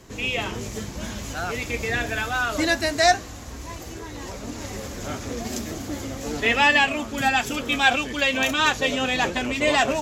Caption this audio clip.
Market in Montevideo
A short walk in a market place in Montevideo, Uruguay
simple recording device: Samsung Note 10 mic used
not high quality